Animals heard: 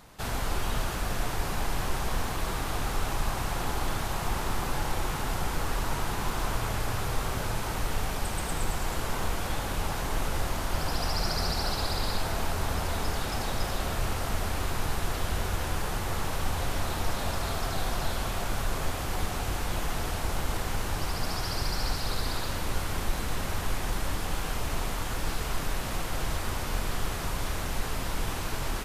Ovenbird, Pine Warbler